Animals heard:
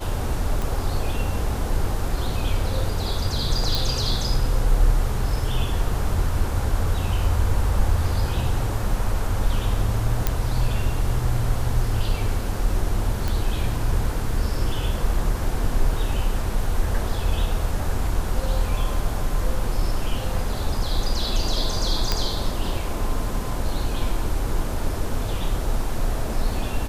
Ovenbird, Red-eyed Vireo